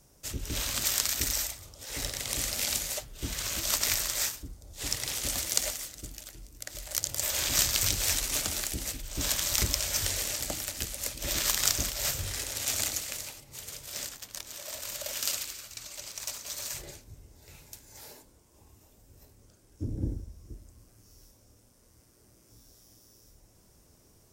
This is a recording feet walking through dry leaves in the fall.